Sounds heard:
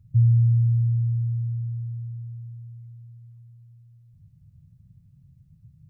keyboard (musical), musical instrument, music